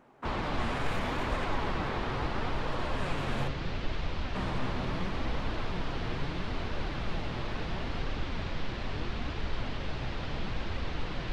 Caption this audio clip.
Ambiente - trafico ligero 2
Ambience from light traffic
MONO reccorded with Sennheiser 416 and Fostex FR2
car, city, traffic